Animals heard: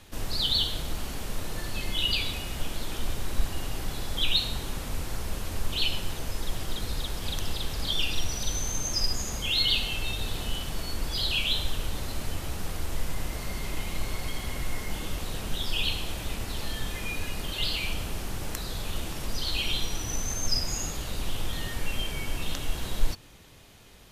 Black-throated Green Warbler, Eastern Wood pewee, Hairy Woodpecker, Hermit Thrush, Ovenbird, Red-eyed Vireo